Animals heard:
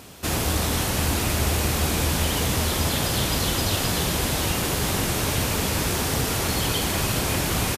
Ovenbird, Red-eyed Vireo